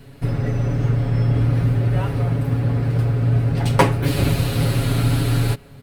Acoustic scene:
subway